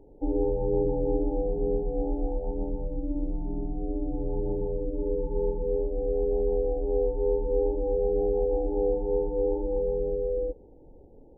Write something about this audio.
This sample is part of the "SineDrones" sample pack. 2 minutes of pure ambient sine wave. Dense weird horror and dark atmosphere. Another variation with some slower evolving waves.